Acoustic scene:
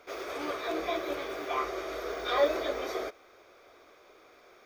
bus